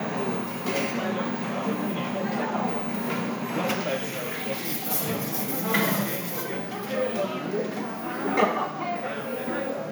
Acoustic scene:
cafe